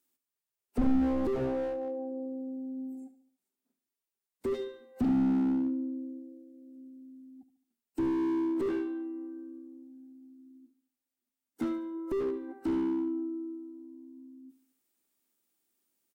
simple sounds that you can edit and use in your project! For example in the game :)
Instrument - ukulele
recorded ... by phone :) (xiaomi A2 litle)
Edited in Audacity.